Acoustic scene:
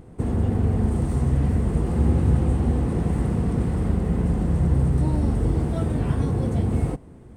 bus